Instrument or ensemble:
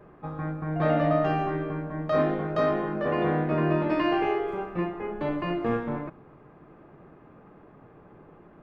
solo piano